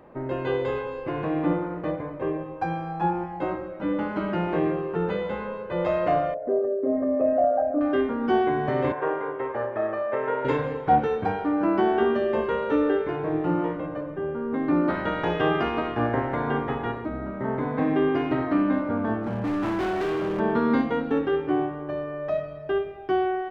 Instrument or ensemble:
solo piano